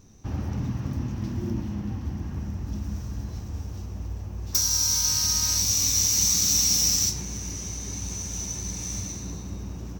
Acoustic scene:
bus